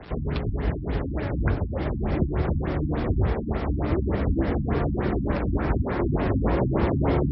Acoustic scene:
residential area